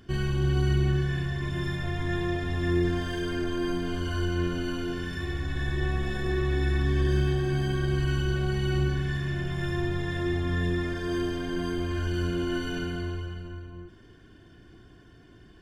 made with vst instruments
ambient, background, cinematic, dark, drama, dramatic, film, horror, mood, movie, sci-fi, soundscape, space, spooky, trailer